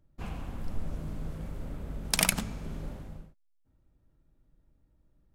STE-022 Lighter Switch Fast
Switching on and off the lights of a classroom quickly.
campus-upf, lights, switch, UPF-CS12